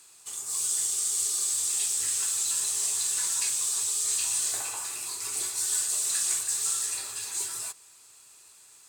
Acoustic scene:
restroom